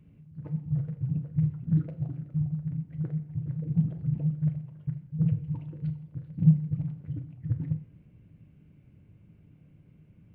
Layer 2 of being poisoned. Sound made for a cancelled student game.
Bubbles, Poison, Videogame